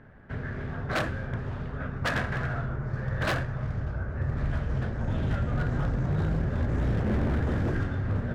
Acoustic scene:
bus